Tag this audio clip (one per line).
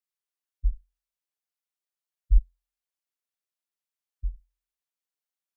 office
plastic-bottle
coller
water-cooler-bottle
office-cooler
boom